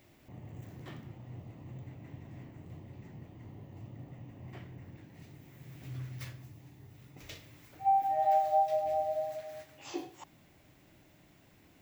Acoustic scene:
elevator